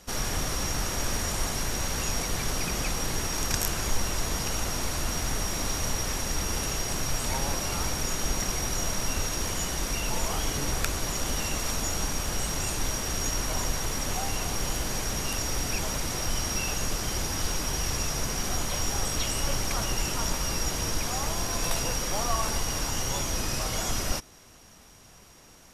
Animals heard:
Kikuyu White-eye